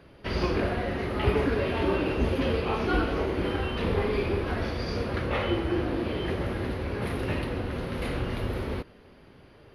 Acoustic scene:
subway station